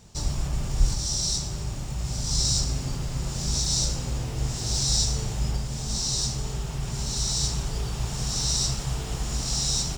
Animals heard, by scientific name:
Neotibicen robinsonianus